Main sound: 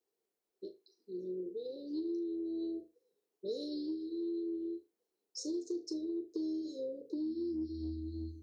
sigh